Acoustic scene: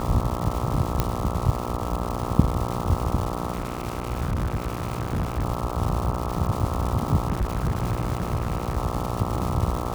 elevator